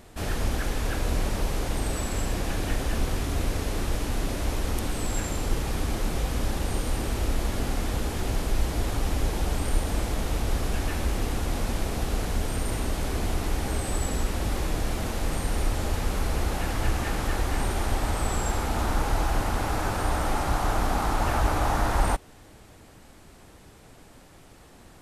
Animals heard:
American Robin